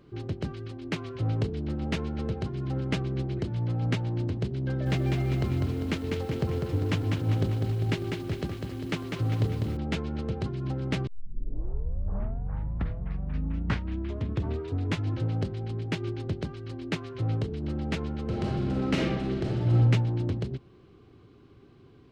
Tape No. R-S 5 (Lo-fi loop)
A looping lo-fi excerpt of Felineterror's song 'R-S 5'
There is alot going on under the hood here, everything from an analog bass exciter, feeding into a audio rectifier, creating that unique bass tone. A highpass filter, feeding into a delay. And then a tape emulator, featuring frequency loss, tape degradation and Wow'n'Flutter.
Other versions of this remix:
• No Tape Effect (Clean)
• ->With Tape Effect<-
• Since my ears can't hear any frequencies above 14kHz (Please remember to wear ear defenders around loud machinery! Thank you. <3), I can't hear tape hiss very clearly, and are afraid I might overdo the volume.
120 BPM | Original by Felineterror
Have fun, see you on the other side!
My favorite number is 581829 and ¾.
bass, remix, rhodes